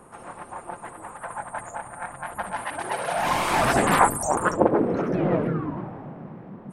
ESERBEZE Granular scape 42
16.This sample is part of the "ESERBEZE Granular scape pack 3" sample pack. 4 minutes of weird granular space ambiance. Space invaders.